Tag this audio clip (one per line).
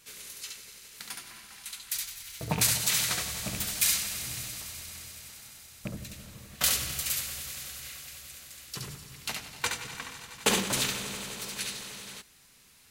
creepy
fantastic
ghostly
horror
metal
poltergeist
processed
scary
spooky
uncanny